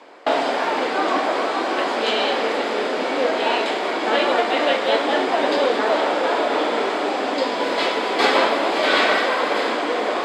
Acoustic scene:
crowded indoor